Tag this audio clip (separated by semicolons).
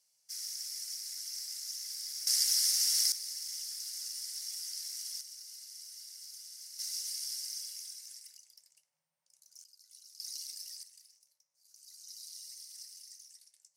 clack; rustle; cactus; percussion; click; instrument; rain; rain-maker